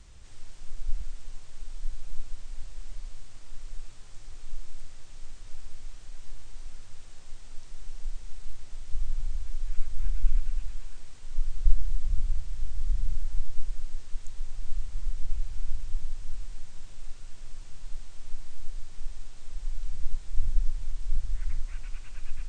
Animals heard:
Band-rumped Storm-Petrel